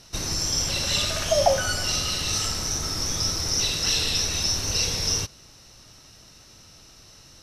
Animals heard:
Cobalt-winged Parakeet, Olive Oropendola, Piratic Flycatcher, Undulated Tinamou